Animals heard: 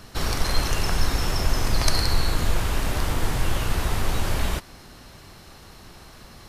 Winter Wren